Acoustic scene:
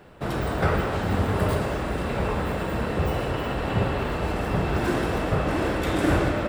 subway station